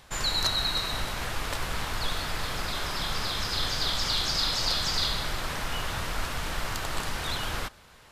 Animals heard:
Blue-headed Vireo, Ovenbird, Winter Wren